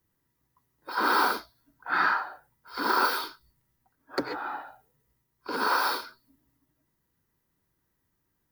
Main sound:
sniff